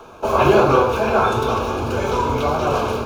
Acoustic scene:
crowded indoor